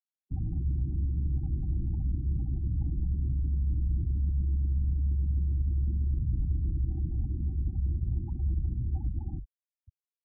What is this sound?
Birdsong and wind through trees in Stockwood Park
The sound of spring birdsong in a Luton (UK) park with the wind blowing through the trees above.
birds, birdsong, field-recording, nature, park, trees, urban, wind